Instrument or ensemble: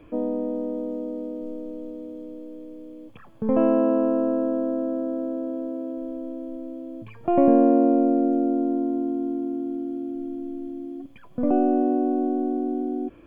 electric guitar